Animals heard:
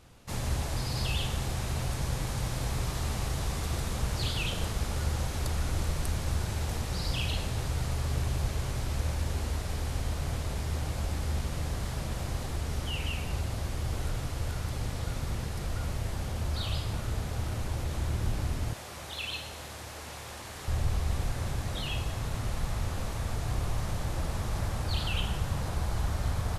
Red-eyed Vireo